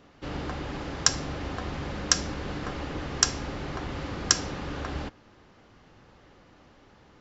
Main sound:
valve